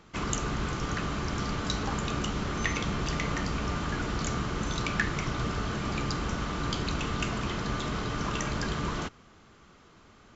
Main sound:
pump